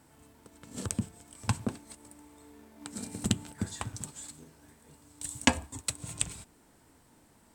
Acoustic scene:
kitchen